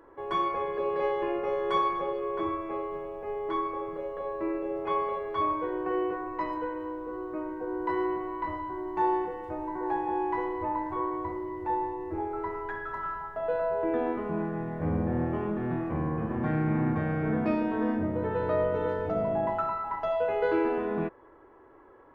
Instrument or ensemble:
solo piano